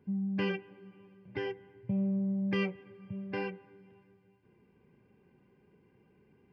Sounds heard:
electric guitar, guitar, plucked string instrument, musical instrument, music